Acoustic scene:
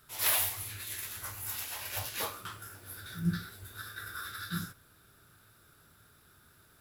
restroom